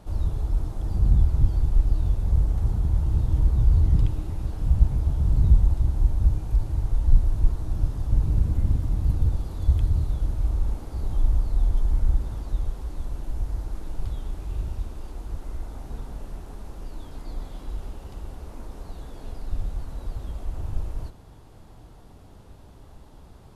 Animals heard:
Red-winged Blackbird